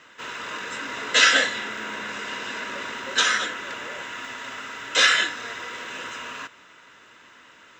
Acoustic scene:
bus